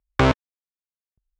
Synth Bass 012
A collection of Samples, sampled from the Nord Lead.
bass, lead, nord, synth